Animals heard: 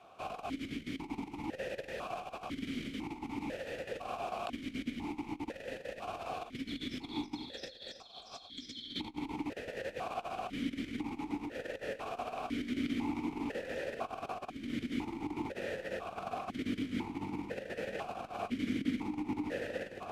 Ovenbird